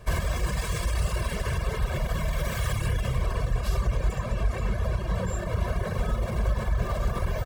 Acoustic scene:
street